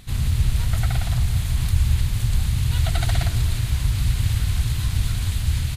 this is the sound of a flock of sandhill cranes in a field in albuquerque, new mexico. other sounds include: dried corn stalks in the breeze and the sound of my footsteps as i walk through the field.
birds, field-recording